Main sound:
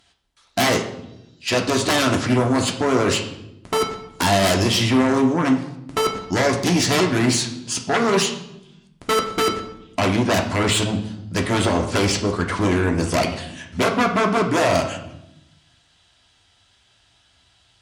laughter